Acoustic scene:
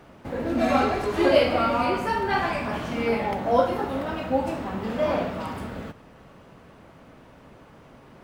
restaurant